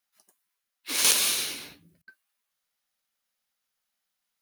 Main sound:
sniff